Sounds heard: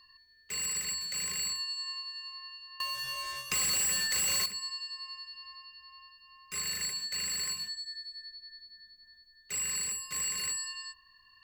telephone, alarm